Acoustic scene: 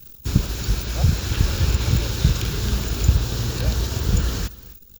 residential area